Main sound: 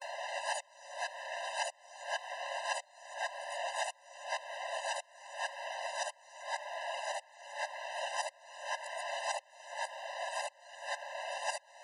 jackhammer